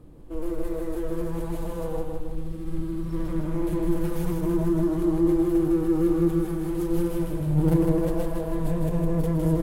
A bumblebee recorded with a Zoom h4n - onboard mics.
field-recording, bee, buzzing, h4n, bumblebee, nature, insect